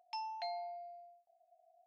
Door bell sound
I Made this for a game must be used in games and other projects
Made with Minecraft Note Block Studio as i told you i don't have a sound recorder
Games, Games-where-you-have-to-enter-a-house